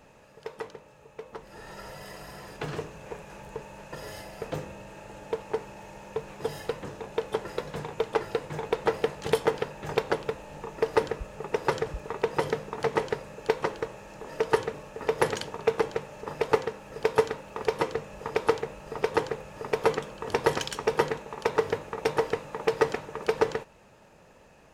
Using a spring hammer in a smithy.
metal, Roland, spring